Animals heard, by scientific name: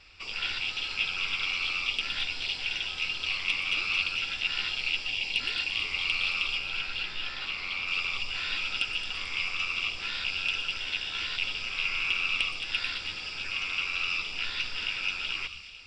Dendropsophus nahdereri, Scinax perereca, Sphaenorhynchus surdus